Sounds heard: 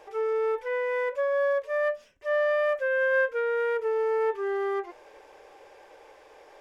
wind instrument and woodwind instrument, musical instrument, music